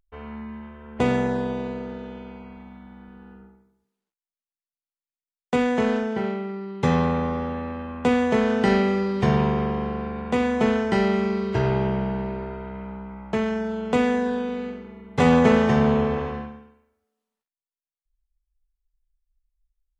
short piece of piano played in Garageband.